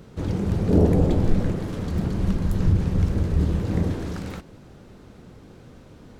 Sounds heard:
thunder, thunderstorm